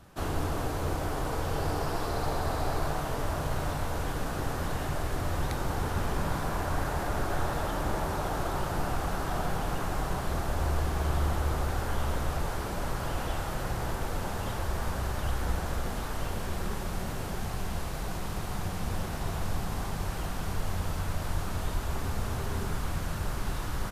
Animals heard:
Pine Warbler, Red-eyed Vireo